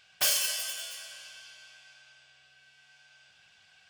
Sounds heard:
hi-hat, cymbal, percussion, musical instrument, music